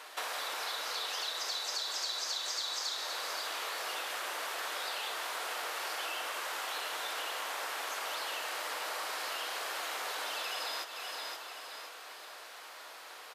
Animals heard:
Black-throated Green Warbler, Ovenbird, Red-eyed Vireo